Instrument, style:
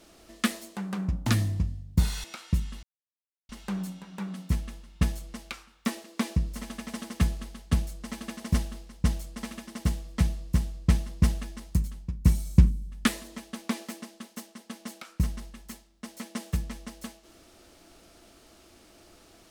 drum kit, rock